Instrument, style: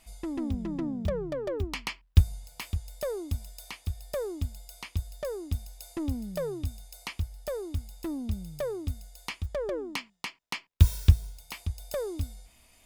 drum kit, afrocuban